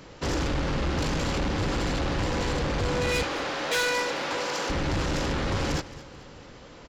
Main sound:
slide rail